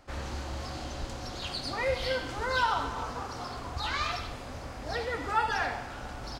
street birds cars pass real bumpy kids play shout interesting things1 faint radio music Montreal, Canada
pass, kids, birds, play, bumpy, Montreal, Canada, cars, street